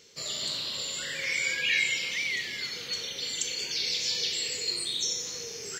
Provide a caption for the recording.
Woodland dawn chorus Stereo
Bird song in Royden Park on the Wirral Peninsular UK. Recorded with a pair of Rode NT5s mounted on an Olson Wing Array clone into an ancient Tascam HD-P2. Best with headphones.
birdsong, nature